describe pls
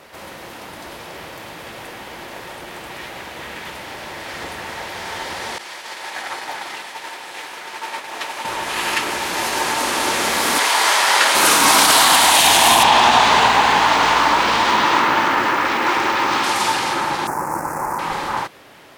WET STREET
Ambiance d'une rue par temps de pluie (passages de voiture). Son enregistré avec un ZOOM H4N Pro et une bonnette Rycote Mini Wind Screen.
Street ambiance with rain (car passages). Sound recorded with a ZOOM H4N Pro and a Rycote Mini Wind Screen.
wet, city, vehicle, street, wet-road, road, ambiance, car, wet-street